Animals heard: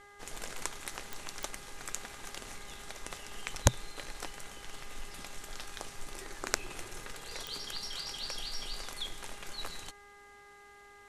Hawaii Amakihi